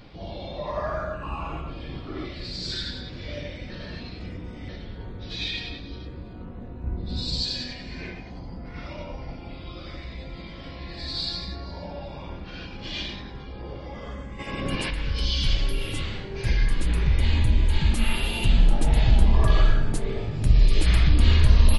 This upload includes 5 other sounds from free sound for halloween party background or haunted house: PB Death is coming, horror ambience 15, lorum_ipsum_whishpered_ed, creeping background OM-1, loop022. It's kind of go to the funeral then dance on the grave!